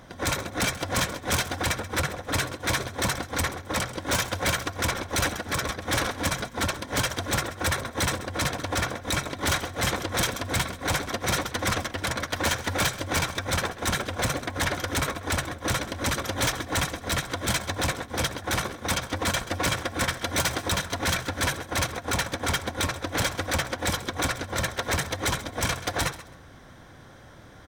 Recently we purchased a scale from IKEA, when we finally got around to using it we realized that it must be off, as I do not weigh 240 lbs. As we did not have a receipt, or the desire to drive 2 hours to return a $10 scale the only course of action left to me was to take the damn thing apart and record its insides. (What else?)
I recorded and edited together around 7 and a half minutes of various configurations and performances of me making some sort of repetitive, engine-like sound. I can foresee myself using these sounds for an old-timey engine or car .
engine, model-t, cheap